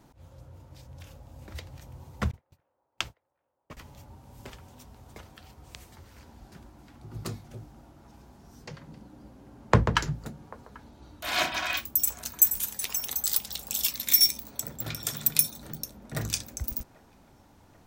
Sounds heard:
door open close, footsteps, keychain